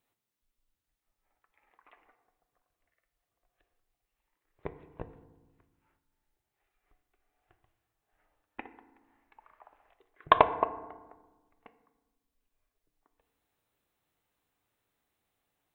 Squeezing slimey, pitched down, quiet studio recording.